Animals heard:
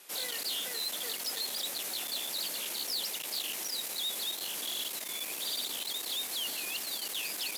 Erckel's Francolin, Eurasian Skylark